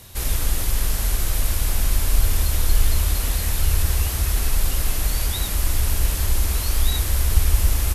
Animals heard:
Hawaii Amakihi